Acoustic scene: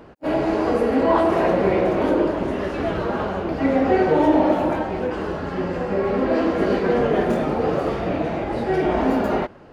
crowded indoor